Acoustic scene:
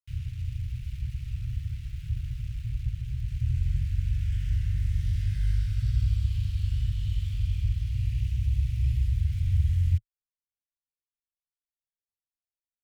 street